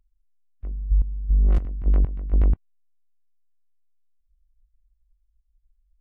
aisha 09 24 10 126bpm bass bursts B
This is a synthesized bass loop I made using Ableton Live.